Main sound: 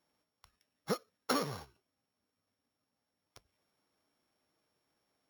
throat clearing